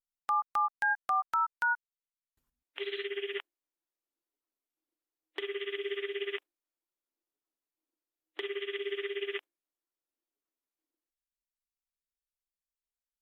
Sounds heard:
telephone, alarm